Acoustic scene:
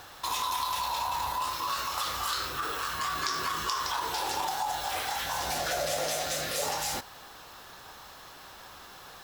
restroom